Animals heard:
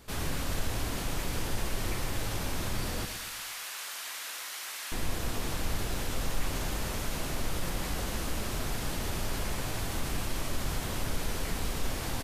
Black-throated Green Warbler